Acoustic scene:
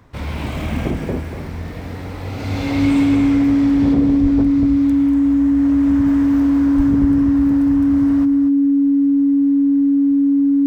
street